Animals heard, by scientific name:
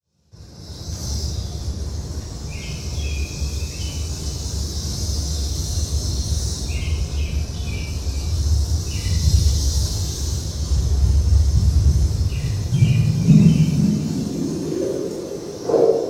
Magicicada cassini